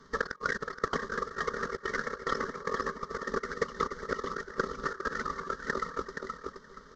Letting water pour through a water filter.
Recorded with Zoom H2. Edited with Audacity.